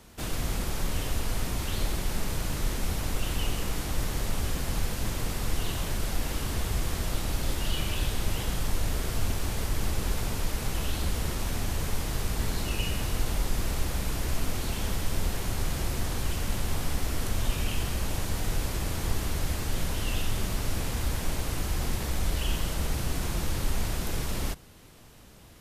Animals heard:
Ovenbird, Red-eyed Vireo